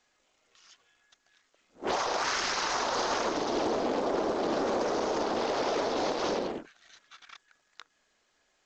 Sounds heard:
wind